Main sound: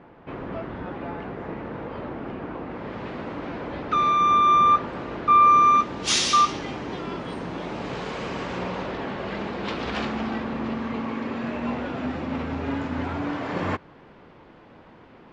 bus